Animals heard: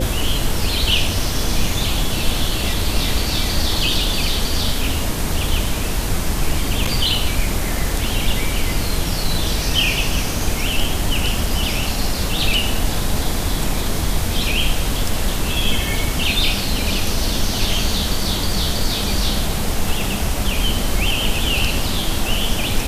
Black-throated Blue Warbler, Chestnut-sided Warbler, Ovenbird, Red-eyed Vireo, Rose-breasted Grosbeak, Scarlet Tanager, Veery, Wood Thrush